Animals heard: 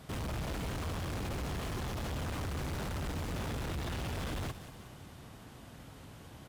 Blue Jay